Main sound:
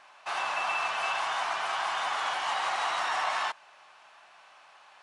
clapping